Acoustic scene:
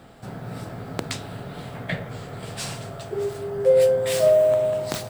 elevator